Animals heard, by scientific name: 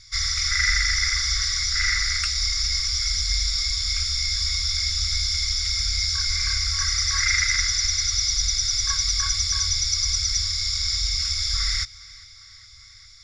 Boana albopunctata, Boana lundii